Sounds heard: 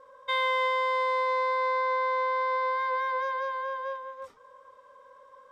wind instrument and woodwind instrument, musical instrument, music